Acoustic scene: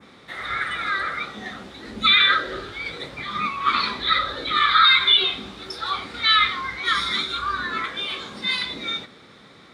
residential area